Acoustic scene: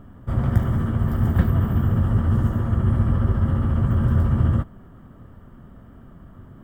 bus